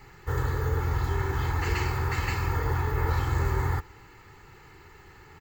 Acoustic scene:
park